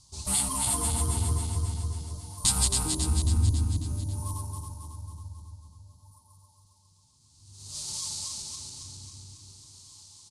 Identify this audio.
This is used by fliter of a vst BP 48 FX using a sharp nice smoothing synth sound
Acoustic, Bass, Beat, Celtic-Harp, Drum, Drums, Ethnic, Faux, Funk, Guitar, Harp, Hit, Japanese, Koto, Loop, Melody, Music, Nylon, Plucked, Rhythm, Snare, Snickerdoodle, String, Strings